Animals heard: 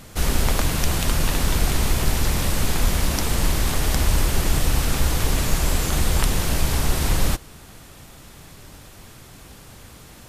Black-and-white Warbler